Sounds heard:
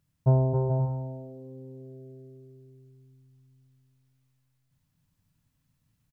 bowed string instrument, musical instrument, music